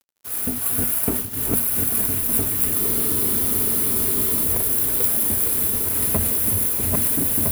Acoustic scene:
kitchen